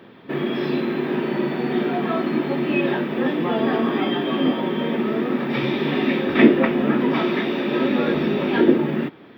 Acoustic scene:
subway